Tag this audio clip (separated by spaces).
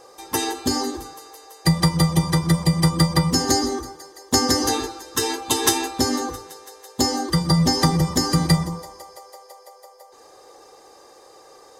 sample interlude trailer stabs rap podcast broadcast sound instrumental chord hip-hop drop music club dancing stereo intro jingle background radio loop